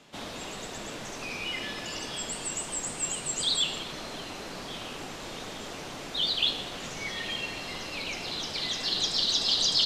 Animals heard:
Black-and-white Warbler, Black-capped Chickadee, Black-throated Green Warbler, Ovenbird, Red-eyed Vireo, Wood Thrush